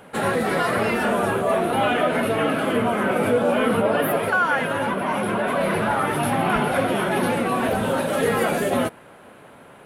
Crowd recording
Freemaster
ambient, busy, crowd, field-recording, people, talking, voices